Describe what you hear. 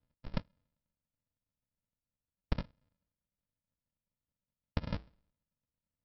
phone pickup hangup
recorded with Sony PCM-D50, Tascam DAP1 DAT with AT835 stereo mic, or Zoom H2